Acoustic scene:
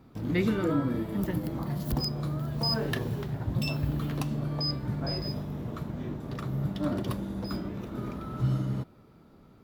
cafe